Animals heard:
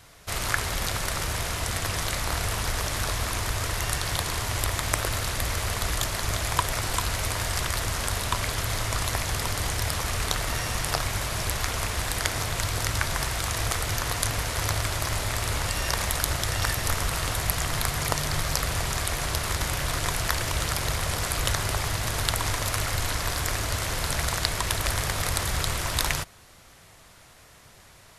Blue Jay